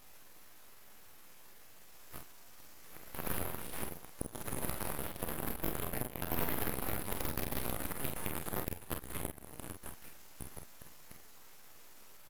Short clip of crushing of a dead leaf.
[Zoom H1n]